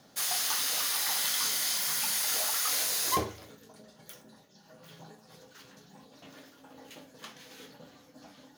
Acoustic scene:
restroom